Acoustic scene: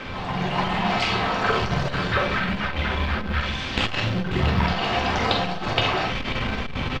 restroom